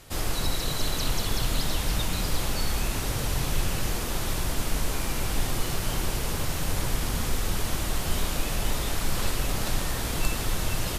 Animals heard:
Blue-headed Vireo, Northern Waterthrush, Swainson's Thrush, Winter Wren